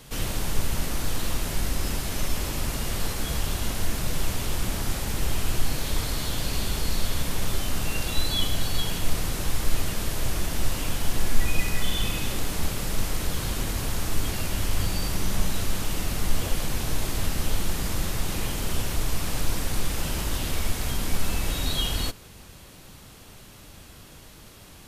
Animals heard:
Hermit Thrush, Ovenbird